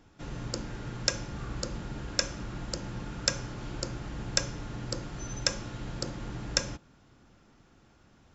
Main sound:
valve